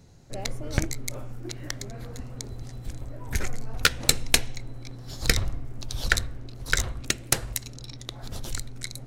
Papaya sound
Counter attendant at a Mexican market cutting a papaya.
cooking, cutting, food, fruit, papaya, prep, skinning